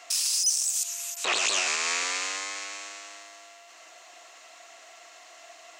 short circuit08
Some noise with glitches and a weird sound at the end. Created on the Nord Modular synth with FM and sync feedback.